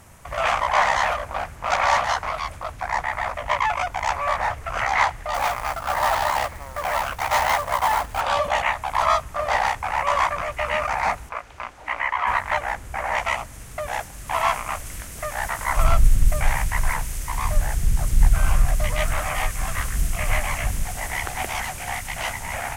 flamants pilou
In the south of France near "Villeneuve les maguelones ". i walked thru wet land to record a group of Flamingo . From 0 to 1"30 i walked . At 1"45 the flamingo began their discussion.
Recorded with nagraIVs and a pair of beyerMC930 in Ortf configuration
bird, field, flamingo, land, oiseaux, pink, recording, walk, wet